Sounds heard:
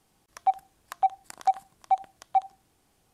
telephone, alarm